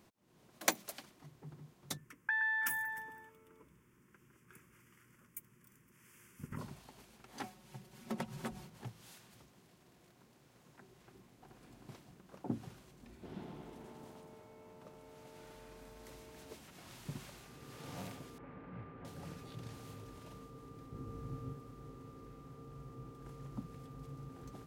MITSUBISHI IMIEV electric car START with key
electric car START